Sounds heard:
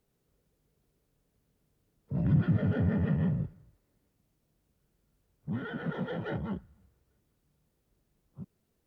livestock and farm animals and working animals, animal